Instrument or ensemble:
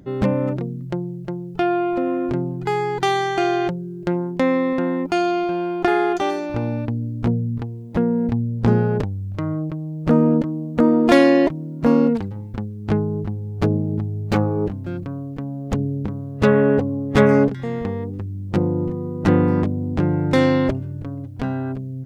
acoustic guitar